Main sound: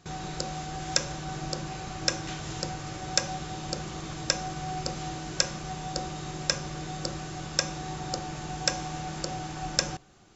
valve